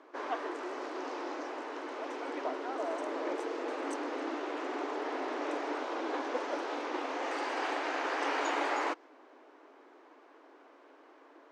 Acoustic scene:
street